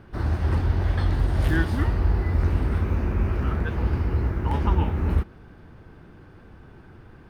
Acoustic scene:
street